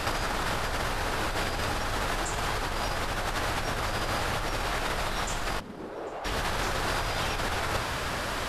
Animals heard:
Rufous-capped Warbler